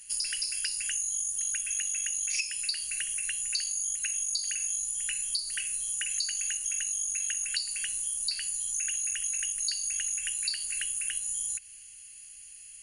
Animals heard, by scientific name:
Dendropsophus minutus, Dendropsophus nanus, Leptodactylus podicipinus